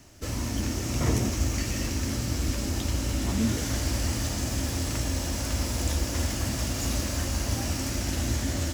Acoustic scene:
crowded indoor